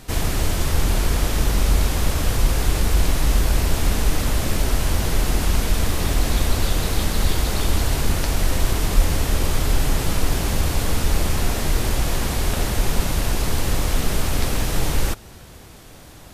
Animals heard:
Ovenbird